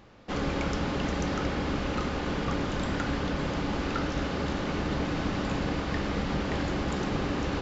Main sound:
pump